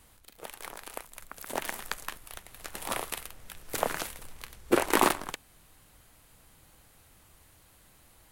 Walking on Crunchy Ice (01/30/2014)
A huge ice storm moves in to the back woods of North Carolina on 01/30/2014. First it snowed...and then it sleeted. When all that sleet froze on the surface of the snow, walking in this winter-wonderland produced an amazing sound. So, I put on my boots, grabbed my ZoomH4N and set out to record the magic!
This would be very useful as Foley FX for walking in any frozen environment. I walked on various surfaces and depths of ice and snow throughout. I tried to leave enough space between steps so that the sounds do not overlap so that they can be cut for editing purposes.